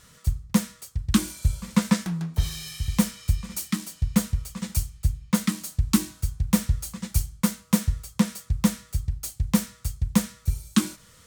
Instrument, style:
drum kit, rock